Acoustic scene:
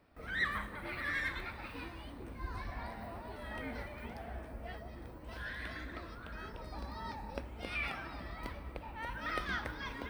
park